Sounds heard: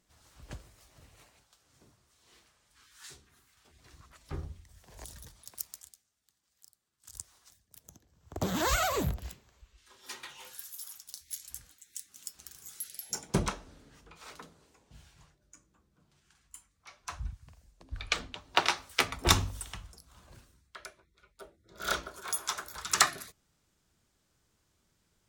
door open close, footsteps, keychain, wardrobe drawer open close